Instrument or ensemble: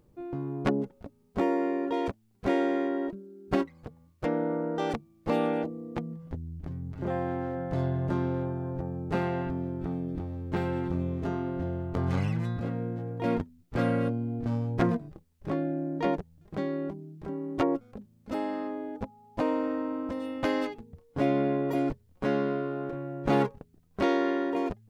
acoustic guitar